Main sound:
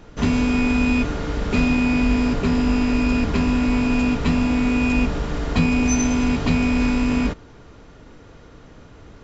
slide rail